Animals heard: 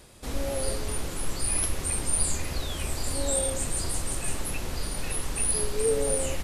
Chestnut-capped Brushfinch, unidentified bird